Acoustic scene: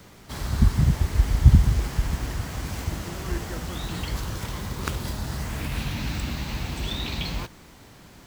park